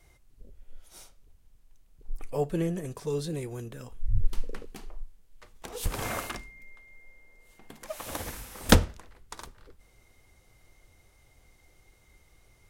Recorded with a condenser mic, opening and closing a window
window, close